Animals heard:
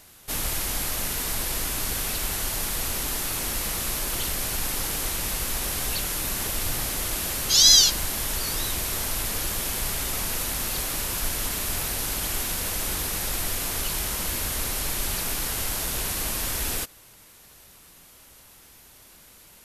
Hawaii Amakihi, House Finch